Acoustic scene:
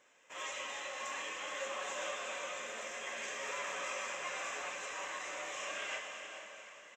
crowded indoor